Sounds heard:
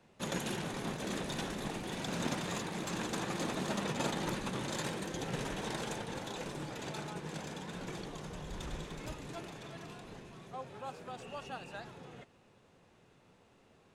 crowd, human group actions